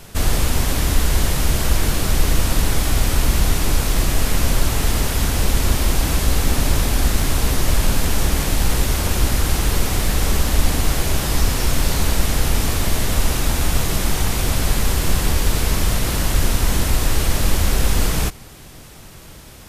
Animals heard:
Magnolia Warbler